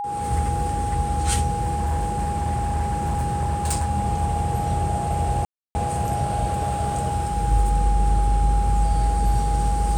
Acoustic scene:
bus